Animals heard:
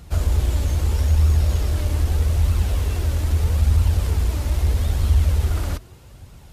Black-and-white Warbler, Downy Woodpecker, Red-eyed Vireo